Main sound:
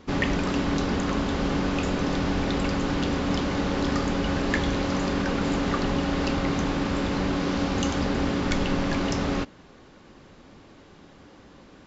pump